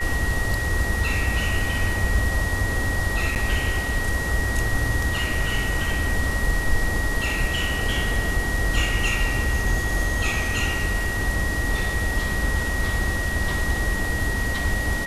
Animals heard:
Red-bellied Woodpecker